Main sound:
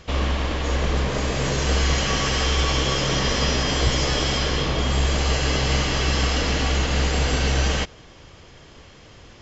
fan